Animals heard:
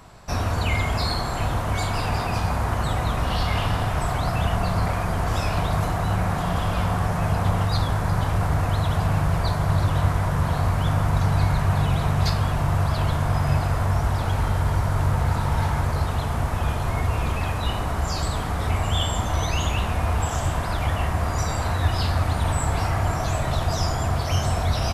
European Starling, Gray Catbird, Red-eyed Vireo